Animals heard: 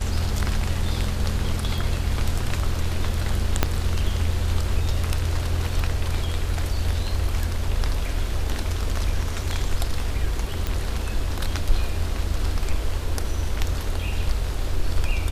Northern Parula, Red-eyed Vireo